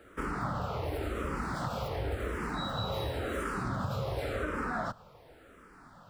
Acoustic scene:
subway station